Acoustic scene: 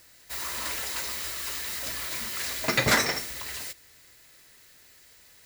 kitchen